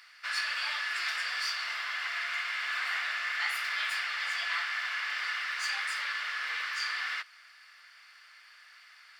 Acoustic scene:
subway